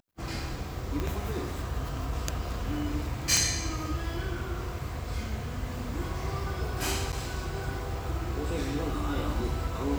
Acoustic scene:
restaurant